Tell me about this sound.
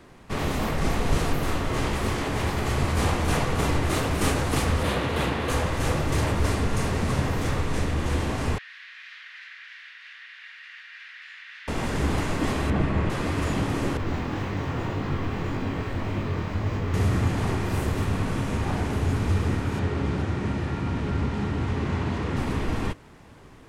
train going by on tracks about 10 feet away
field-recording, train, railway